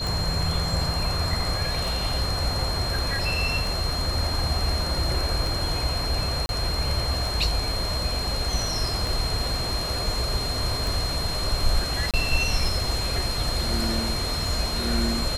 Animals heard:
Common Yellowthroat, Red-winged Blackbird, Song Sparrow